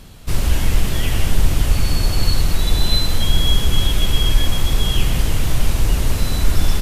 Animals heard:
Black-capped Chickadee, Black-throated Blue Warbler, Veery, White-throated Sparrow